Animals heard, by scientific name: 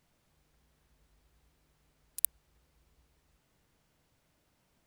Platycleis escalerai